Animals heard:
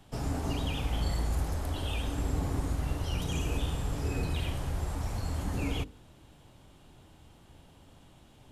Gray Catbird, Red-eyed Vireo